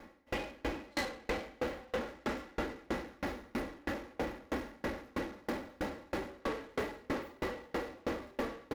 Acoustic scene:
subway station